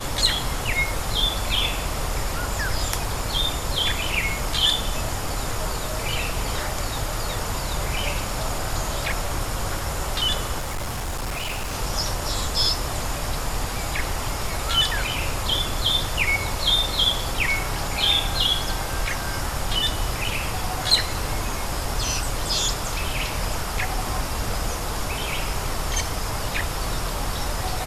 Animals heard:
Fork-tailed Drongo